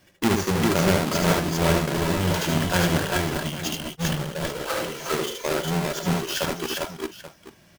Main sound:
sniff